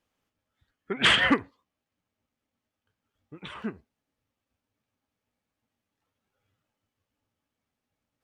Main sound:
sneeze